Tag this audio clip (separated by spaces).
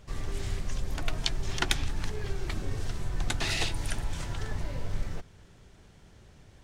ambience christmas mall shopping